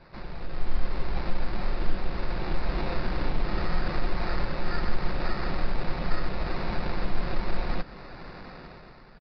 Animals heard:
American Crow, American Robin, Red-eyed Vireo